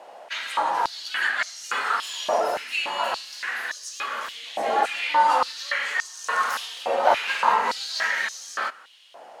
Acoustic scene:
crowded indoor